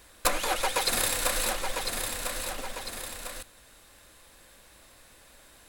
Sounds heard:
car, motor vehicle (road), vehicle